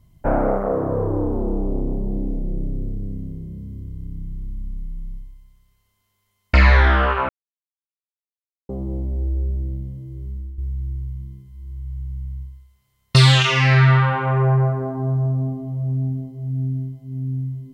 DX5 Arrow X
This is one of sampled instruments made on FM Synthesizer Yamaha DX-5